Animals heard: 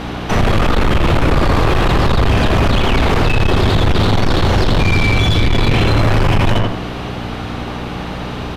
Eastern Wood pewee, Hermit Thrush, Ovenbird, Red-eyed Vireo